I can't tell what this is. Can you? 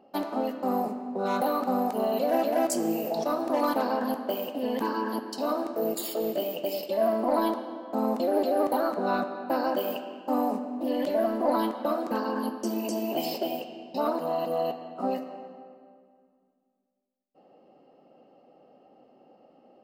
Vocal Chops, Female, with Harmony
Vocal Chops I sung and made for my new song. Loops twice, the second time with harmony. Female voice, heavily processed and auto-tuned. 115 bpm.
115-bpm, Autotune, Chops, Compressed, Female, Harmony, Melody, Pitch, Reverb, Tuned, Vocal, Voice, Vox